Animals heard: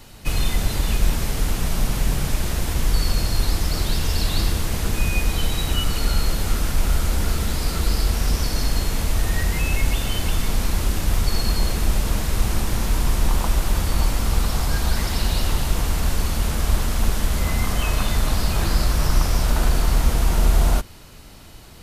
American Crow, Common Yellowthroat, Hermit Thrush, Northern Parula, Red-winged Blackbird